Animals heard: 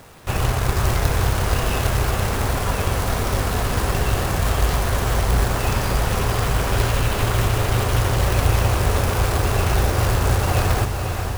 Baltimore Oriole